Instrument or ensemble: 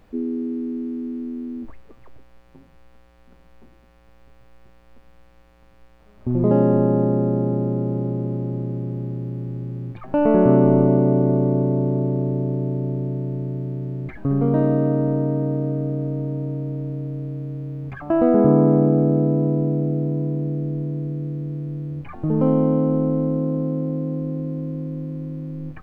electric guitar